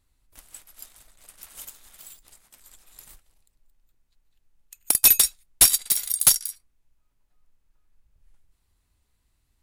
Glass on Glass
Broken pieces of a Coor's Light glass being dropped on a plastic bag containing other broken pieces. Near the end smaller pieces are being used.
breaking, broken, cup, glass, smash, smashing